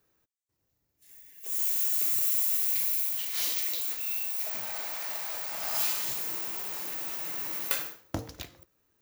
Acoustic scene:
restroom